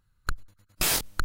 Casio pt-1 "swing" drum pattern
80s, casio, drumloop, loop, pt1, retro, swing